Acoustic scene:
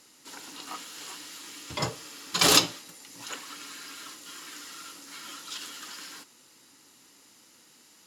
kitchen